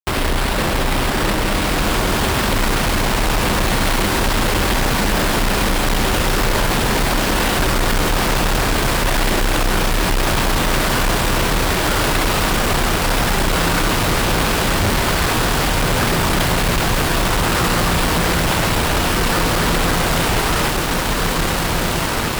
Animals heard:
American Crow, Red-winged Blackbird